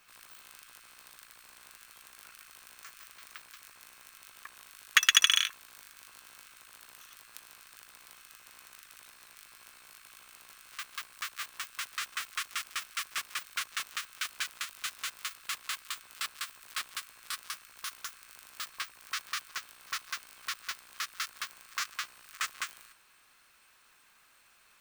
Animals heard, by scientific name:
Poecilimon mytilenensis